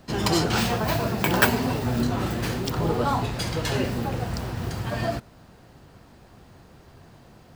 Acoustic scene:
restaurant